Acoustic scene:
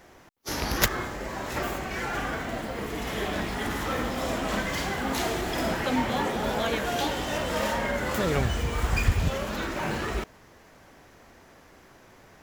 crowded indoor